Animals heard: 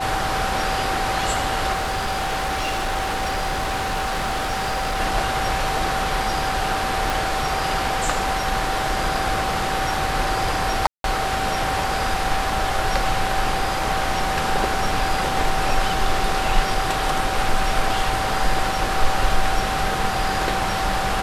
Rufous-capped Warbler